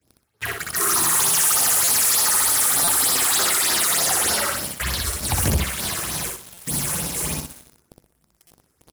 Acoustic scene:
restroom